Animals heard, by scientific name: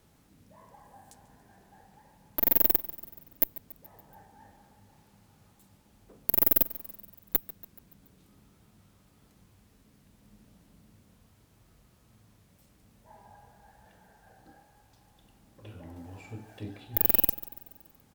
Ancistrura nigrovittata